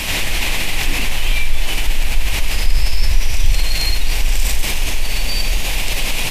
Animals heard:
Black-throated Green Warbler